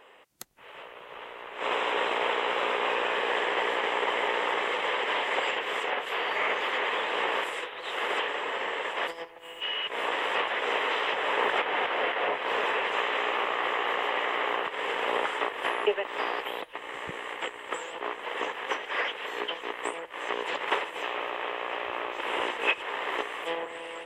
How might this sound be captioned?
Tuning AM on a cheap radio.